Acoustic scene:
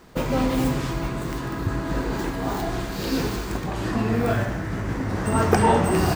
cafe